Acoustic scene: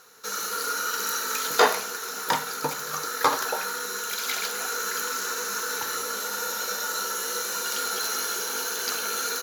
restroom